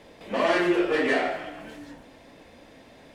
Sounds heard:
subway and metro and underground, rail transport, vehicle